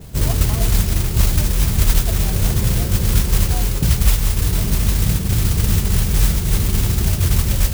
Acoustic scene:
car